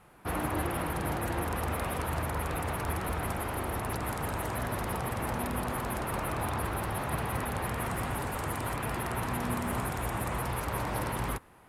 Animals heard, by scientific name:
Clinopsalta autumna